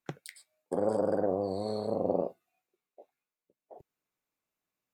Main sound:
throat clearing